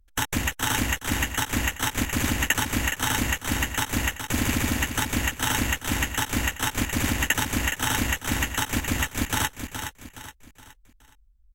200BPM chiptune amen break
amen, hardcore, break, 8bit, 200bpm, breakcore, breakbeat, drumloops, amenbreak, chiptune